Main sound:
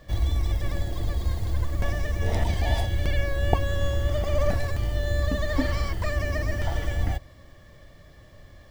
mosquito